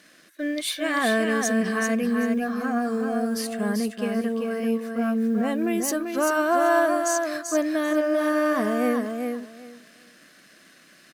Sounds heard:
female singing, singing, human voice